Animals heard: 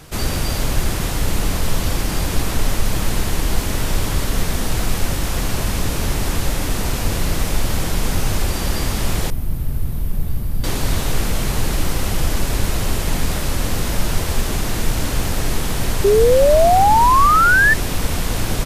Black-throated Green Warbler